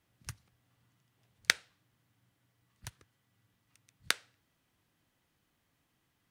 Opening and closing a flip phone twice